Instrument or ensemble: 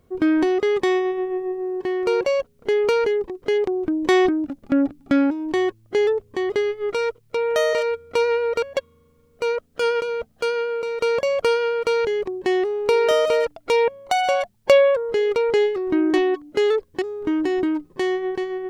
acoustic guitar